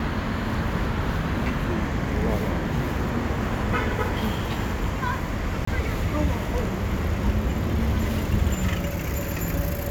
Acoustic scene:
street